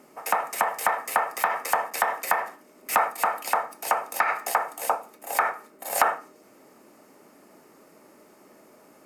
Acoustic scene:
kitchen